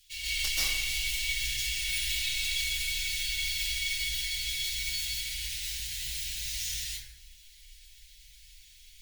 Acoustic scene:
subway station